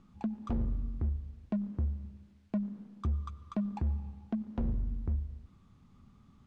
Escaping the Bamboo Cage
It's hot. It's humid. It's dark.
You got to stick to the plan and make the escape. You're in the heart of the jungle and you just might be jumping out of the frying pan and into the fire. Tensions are high and your adrenaline is pumping, it's "do or die" time.
Recorded with the Yamaha YPG-525 and Audacity. Used a few Tom Drums, a Taiko Drum and some Woodblocks.
Thank you.
adrenaline, escape, escaping, escaping-quietly, heart-racing, jungle, struggle, suspense, suspenseful, tensed, tension, war-movie